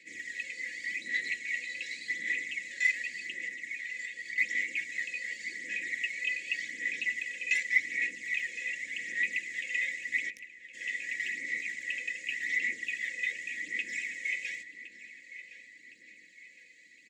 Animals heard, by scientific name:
Boana bischoffi, Boana leptolineata, Scinax perereca, Sphaenorhynchus surdus